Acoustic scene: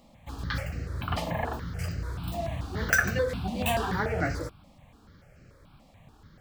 restaurant